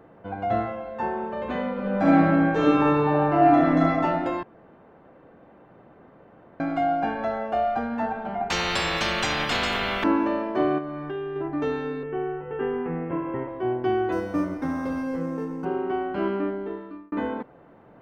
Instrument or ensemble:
solo piano